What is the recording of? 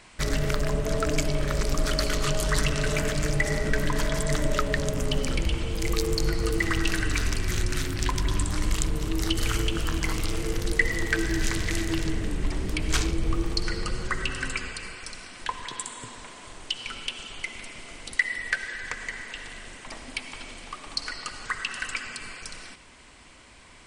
An old sound I created for the haunted house I am the audio design guy for, a walk thru a dark creepy cave with lots of eery sounds happening all throughout.
We dont use this audio piece anymore so ENJOY! I use Adobe Audition 3
ambient, dripping, cave, creepy, horror